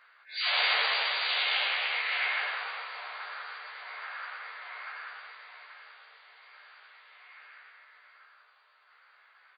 digifishmusic Eastern Whipbird 4X Slower channelshots-rwrk
remix of "Eastern Whipbird 4X Slower" added by digifishmusic.
accelerate, edit, stereo fx, delay, filter, reverb